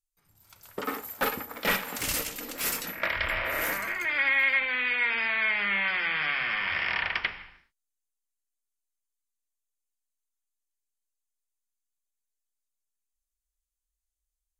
Director of "Rodky Horror Show" wanted a spooky sound effect when Riff Raff opens door.
door, creaky, spooky, chains